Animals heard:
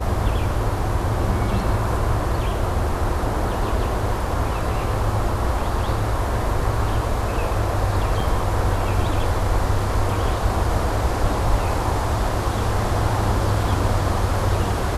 Baltimore Oriole